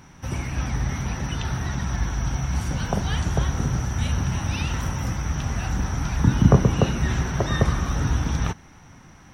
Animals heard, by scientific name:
Eunemobius carolinus